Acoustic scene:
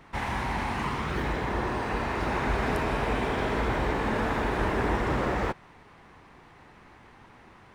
street